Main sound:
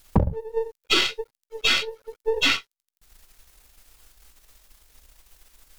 sniff